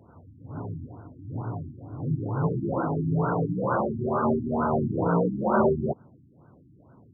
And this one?
Pro Stock Burn Out 1 - Santa Pod (B)
Recorded using a Sony PCM-D50 at Santa Pod raceway in the UK.
Engine, Race, Motor-Racing, Dragster, Drag-Racing